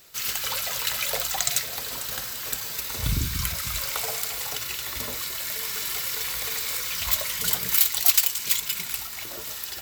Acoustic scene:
kitchen